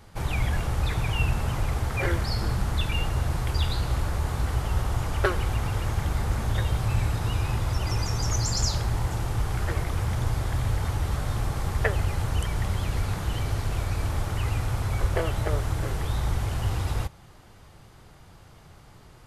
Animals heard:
American Robin, Chestnut-sided Warbler, unidentified bird